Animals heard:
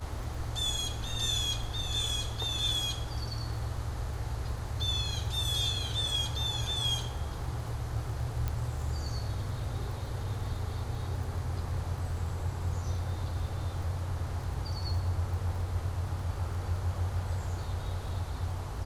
Black-capped Chickadee, Blue Jay, Red-winged Blackbird